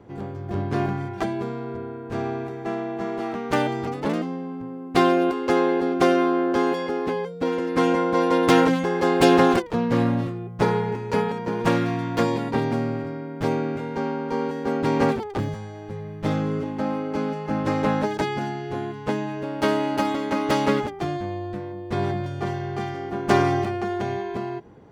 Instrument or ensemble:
acoustic guitar